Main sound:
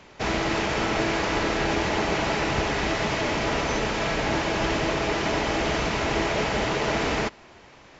fan